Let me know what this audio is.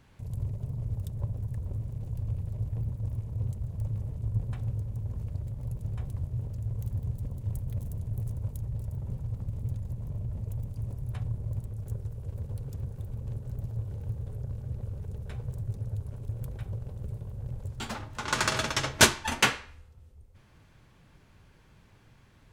foley,fireplace,burning,crackling,wood,flame,expanding,heated,metal,tension 01 M10
Sound of a heated metal fireplace making expansion torsion sounds. Subtle metal hit sound.